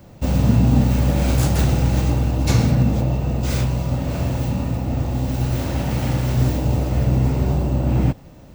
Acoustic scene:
elevator